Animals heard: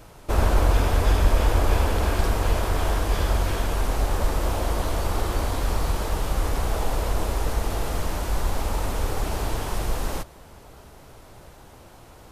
Ovenbird